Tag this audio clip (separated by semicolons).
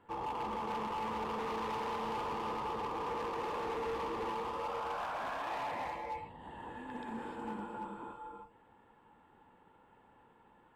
kaoss; musik; noisy; processed; vocals; weird